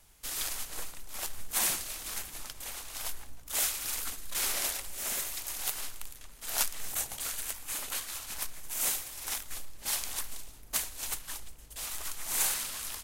Walk on a carpet of dead leaves during an autumn day in Rome